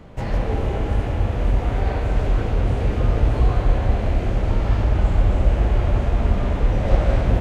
NYC Commute — Harlem to 7th Ave Station (Part 3 of 6)
Credit Title: Sound Effects Recordist
Microphone: DPA 5100
Recorder: Zaxcom DEVA V
Channel Configuration (Film): L, C, R, Ls, Rs, LFE
Notable Event Timecodes
PART 1: 01:00:00:00
01:00:00:00 — Header & Description
01:00:35:00 — Clear / 149th between Broadway & Amsterdam
01:01:10:00 — 149th and Amsterdam
01:02:56:00 — 149th and Convent Ave (Block Party)
01:03:35:00 — Convent Ave between 149th and 148th
01:04:15:00 — Convent Ave and 148th
01:05:25:00 — 148th and St Nicholas Pl (***features uncleared music in vehicle passby***)
01:05:52:00 — Entering 145th St Station Downtown
01:06:18:00 — Turnstile Entrance
01:06:29:00 — Running Down Stairs to downtown A Train
01:06:45:00 — Boarding Train
PART 2: 01:09:38:10
PART 3: 01:19:13:02
01:21:26:00 — Train Doors Open & Exit Train at 59th St / Columbus Circle